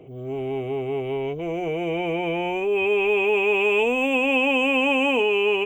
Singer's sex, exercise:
male, arpeggios